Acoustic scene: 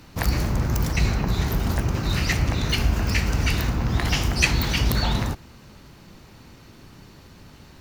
park